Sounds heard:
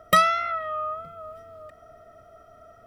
harp, musical instrument, music